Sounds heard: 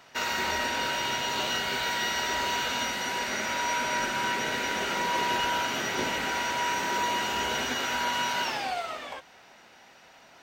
vacuum cleaner